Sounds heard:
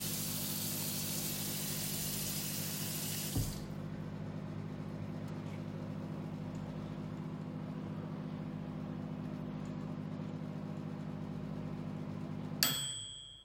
microwave, running water